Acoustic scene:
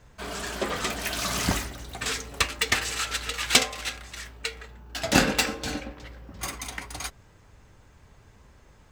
kitchen